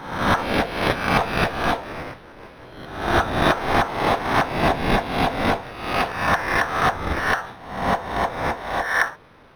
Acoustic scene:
kitchen